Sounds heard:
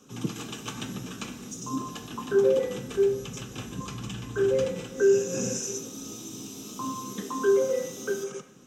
keyboard typing, phone ringing, vacuum cleaner